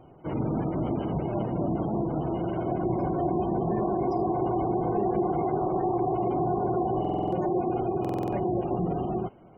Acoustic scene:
subway